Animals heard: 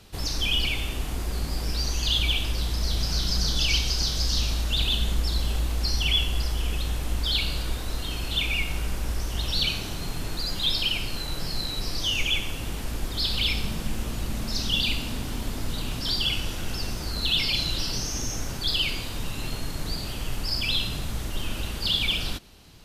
Black-throated Blue Warbler, Black-throated Green Warbler, Eastern Wood pewee, Ovenbird, Red-eyed Vireo